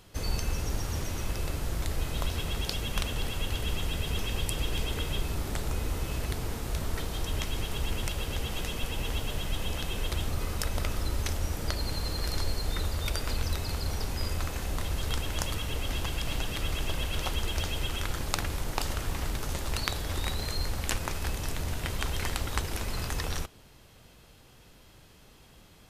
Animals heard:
Eastern Wood pewee, Red-breasted Nuthatch, White-breasted Nuthatch, Winter Wren